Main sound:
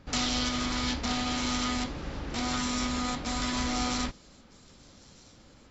slide rail